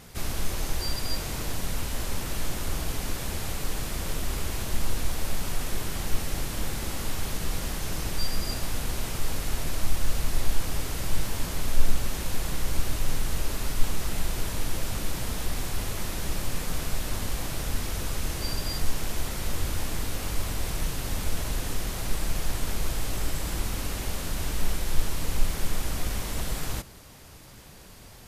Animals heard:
Black-throated Green Warbler